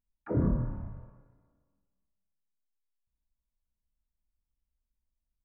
Sci Fi sounding hit reminding of an electro magnetic shield being struck. This can also be used for firing futuristic weapons.